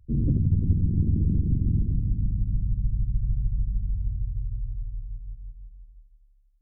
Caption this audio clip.
Low pitched FM synth "thunder." Is that a creature walking on the hull?
synth, creature